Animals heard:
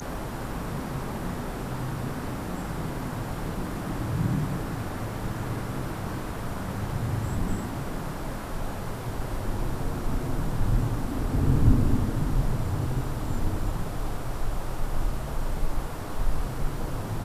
Golden-crowned Kinglet